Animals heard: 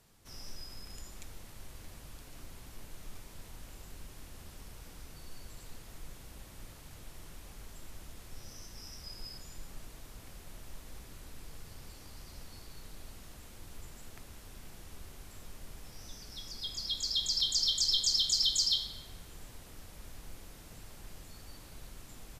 Black-throated Green Warbler, Ovenbird, Yellow-rumped Warbler